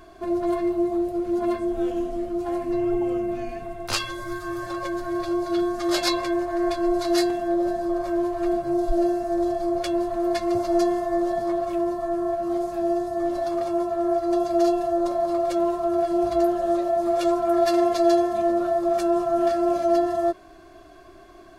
STE-006-tibetanbowls-lisbon
Testing some tibetan bowls in a flea-market in Lisbon.
city, field-recording, flea-market, lisbon, portuguese, soundscape, street, tibetan-bowl, voices